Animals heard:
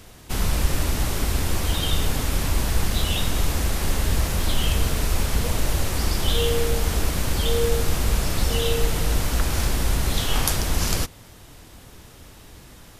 Mourning Dove, Red-eyed Vireo